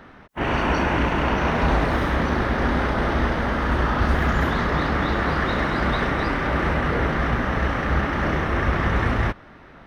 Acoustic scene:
street